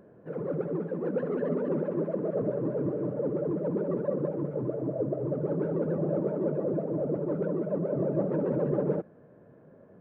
A continuous bubble sound effect.
bubbles, bubbling, effect, sound, soundscape